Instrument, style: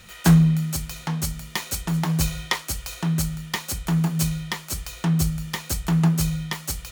drum kit, afrocuban